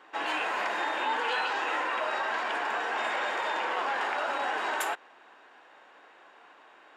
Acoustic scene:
subway station